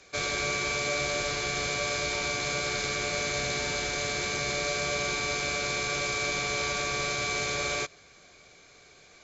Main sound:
pump